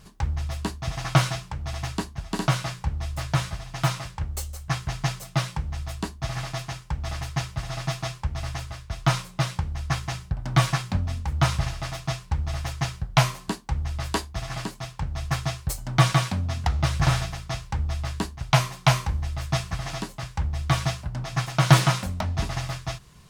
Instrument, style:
drum kit, latin